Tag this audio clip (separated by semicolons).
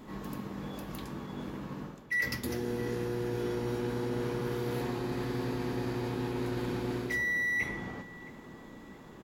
Heating-Up-Food; Kitchen; Machine; Microwave; Warm